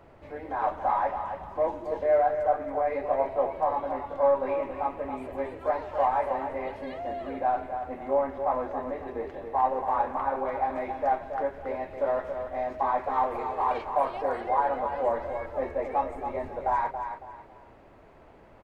Horse race French Fry wins
This is a recording of a race at Arapahoe Park in Colorado. The crowd was really rooting for a horse named French Fry.
announcer, horse, horse-race, crowd, race